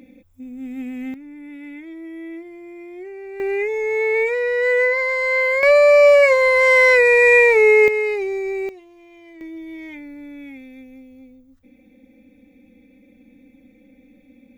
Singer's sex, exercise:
male, scales